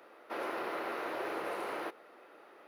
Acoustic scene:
subway